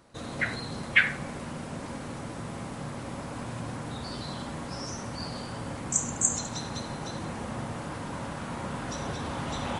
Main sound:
bird chirp